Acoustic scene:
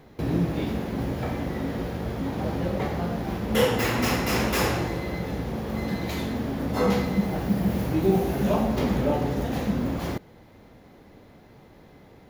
restaurant